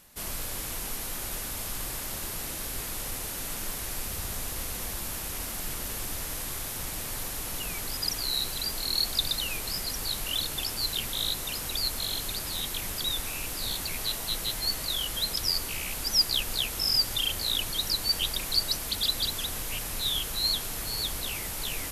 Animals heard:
Eurasian Skylark